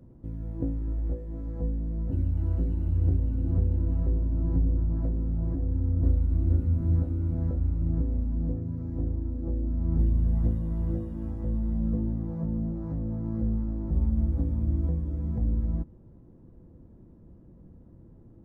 atmospheric-loop
atmosphere, dream